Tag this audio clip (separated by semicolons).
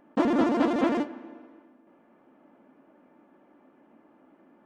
8-bit; fx; electronic; digital; lo-fi; sound-design; video-game; sfx; sci-fi; game; soundeffect; mushroom; power-up; glitch; game-sound; abstract